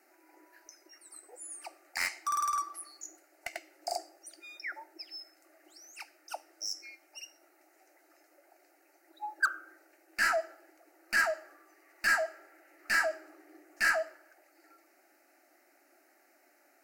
A cleaner version of boziav's recording. They are also excellent mimics, the first one I ever heard convinced me that a train was coming towards me!
bird, birdprosthemadera-novaeseelandiae, birds, mono, new-zealand, tui